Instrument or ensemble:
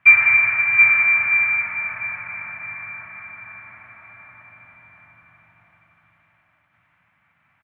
grand piano